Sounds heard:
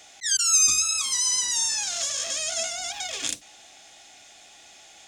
door, domestic sounds and home sounds